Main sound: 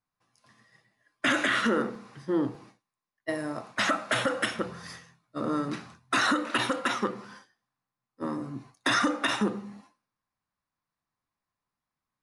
cough